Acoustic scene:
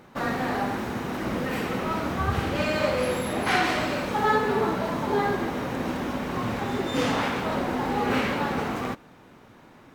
subway station